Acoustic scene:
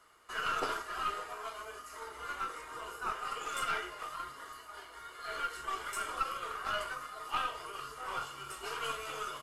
crowded indoor